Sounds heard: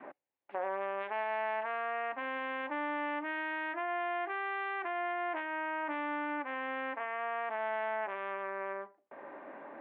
trumpet, brass instrument, musical instrument, music